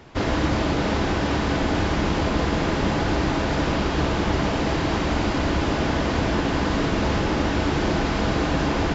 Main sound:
fan